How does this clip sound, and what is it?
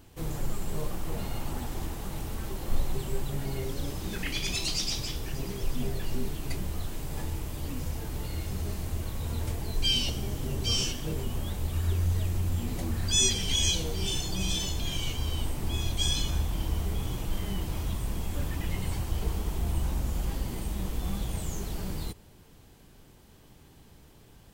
Afternoon Bluejays 04-18-2016
Bluejays and a robin calling this cloudy afternoon. They were going crazy about something, but I only recorded the tail end of it.
birds, small-town, Atchison, bird, nature, town, bluejays, field-recording, jay, birdcalls, spring